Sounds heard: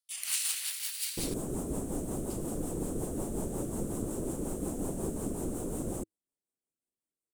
fire